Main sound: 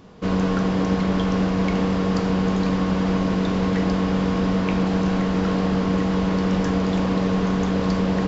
pump